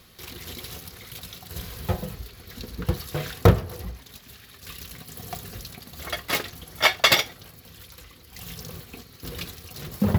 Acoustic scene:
kitchen